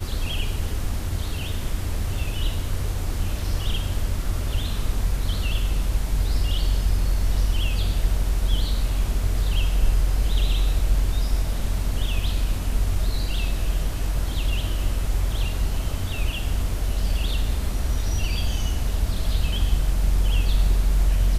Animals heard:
Black-throated Green Warbler, Red-eyed Vireo